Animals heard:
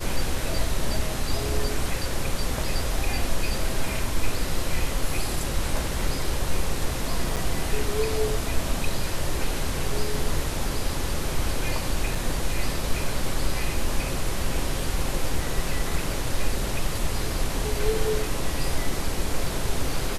White-tipped Dove